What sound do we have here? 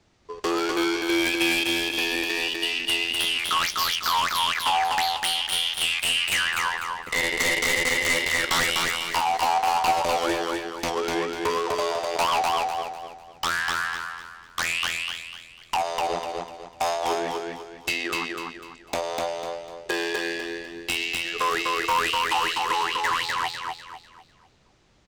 Turkic Jews Harps Improv
Two kinds of Jew's Harps (mouth harps), from the instrument collection of my friend in Kashiwa, Japan. She did a a really nice improvisation that includes low and high sounds, calm and crazy patterns, and even a kind of vocoding (synthesizer voice like sound) near the end.
Recorded with Zoom H2n in MS-Stereo.